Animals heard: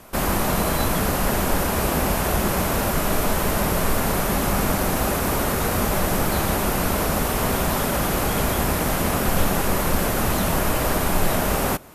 Gray-crowned Rosy-Finch, Rock Wren, White-crowned Sparrow